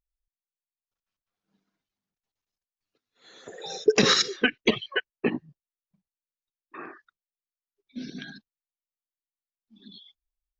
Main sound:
cough